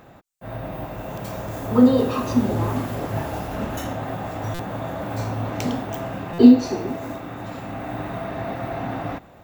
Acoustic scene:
elevator